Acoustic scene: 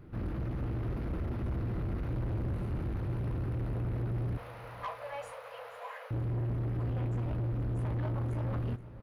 subway